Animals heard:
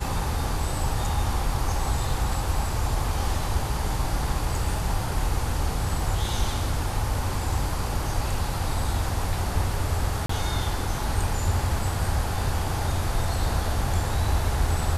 unidentified bird